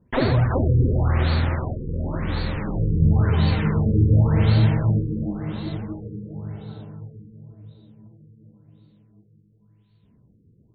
EFX sound created by Grokmusic on his Studios with Yamaha MX49
alien-sound-effects, Futuristic, Search, Sound-Effects